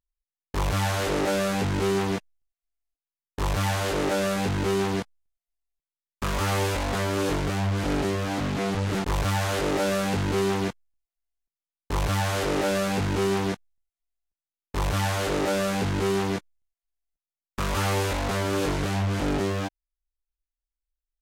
Ani MooG Synthy 169
Synthline created with the AniMoog Anisotropic Synth
Drum-and-Bass, Dubstep, Electro